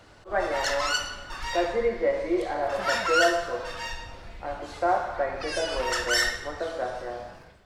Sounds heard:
human voice